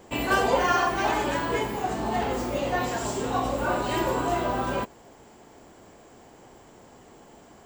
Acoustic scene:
cafe